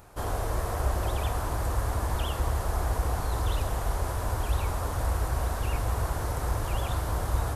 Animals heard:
Red-eyed Vireo